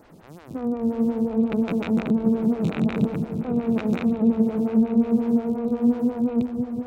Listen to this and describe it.
Your body is investigated by the unknown while you are sleeping
sleep, unknown, body